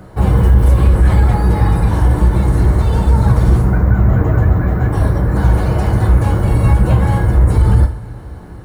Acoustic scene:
car